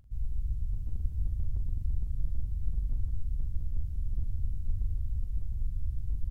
Megabass Whitenoise 5 mins
Heavily altered white noise. I really love this bassy sound, it can shake the floor! I hope it's not upsetting for folks that have experienced earthquakes!
Tech info from Audacity:~ White noise, Leveled on heaviest setting with noise threshold at -80dB,
Normalized by removing any DC offset(centered on 0.0 vertically),(I have no idea what that means)
Amplitude normalized to -50dB,
Bass boosted twice, at frequency 200Hz and Boost 36dB
(the same effect cannot be achieved by boosting at 400Hz and 36dB)
relaxing, white-noise, artificial-sound, deep-rumble, deep, atmosphere, background, bass-rumble, noise, effects, brown-noise, ambience, ambient, sound, fx